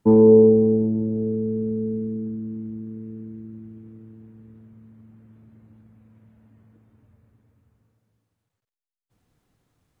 single string plucked medium-loud with finger, allowed to decay. this is string 6 of 23, pitch A2 (110 Hz).